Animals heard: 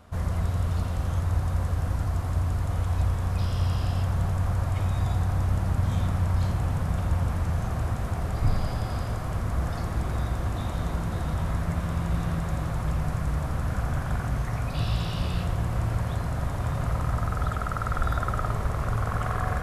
Common Grackle, Red-winged Blackbird